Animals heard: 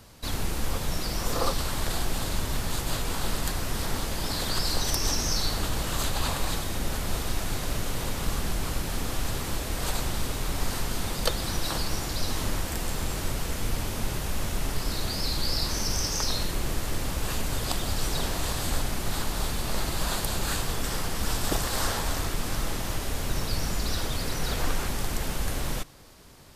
Golden-crowned Kinglet, Magnolia Warbler, Northern Parula